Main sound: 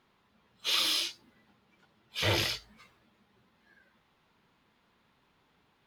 sniff